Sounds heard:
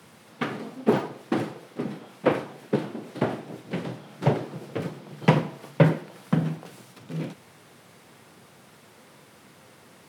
walk and footsteps